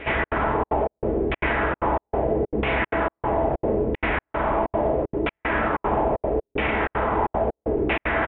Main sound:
fan